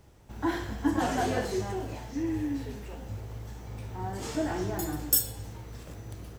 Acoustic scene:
restaurant